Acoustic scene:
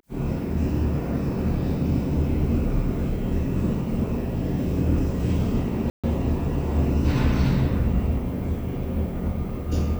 elevator